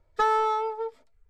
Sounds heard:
wind instrument and woodwind instrument, musical instrument, music